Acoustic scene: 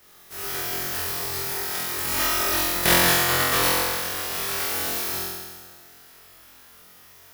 kitchen